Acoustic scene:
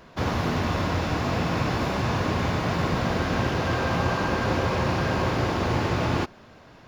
subway station